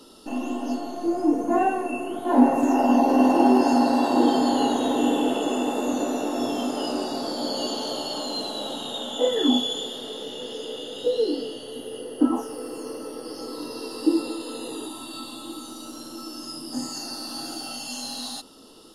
ovary whales on lcd
this drug induced alien female whale love song is again created by pitch shifting and using convolution with my friend mark murray's samples
convolute, nature, processed, space, under-water, weird, whales